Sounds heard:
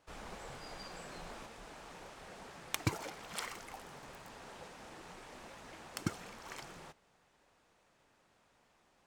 splash and splatter, liquid